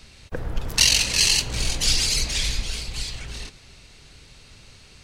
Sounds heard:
bird, wild animals, animal